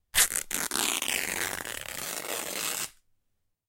Cloth Rip Even Long
Cloth being torn in one long continuous rip. More variations of cloth ripping sounds can be found in the same sound pack "Cloth"